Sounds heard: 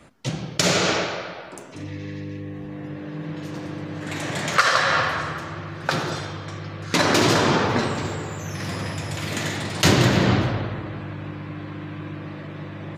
cutlery dishes, door open close, microwave, wardrobe drawer open close